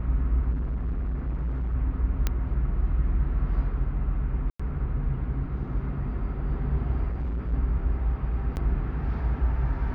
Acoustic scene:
car